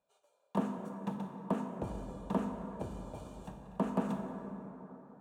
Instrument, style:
drum kit, neworleans